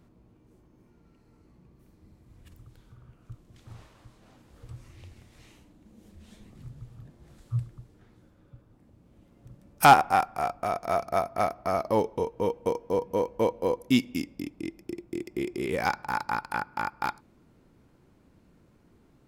High Pitched Shriek
I screamed and raised the tone by 2000 cents.